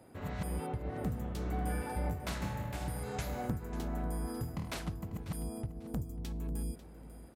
OHC 458 - Hotdog Hiphop
HipHop Synth LoFi HotDog